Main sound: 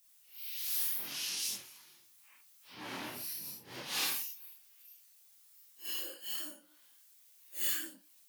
cough